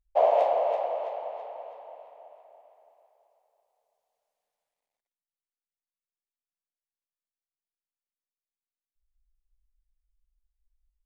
Treated sound from a recording.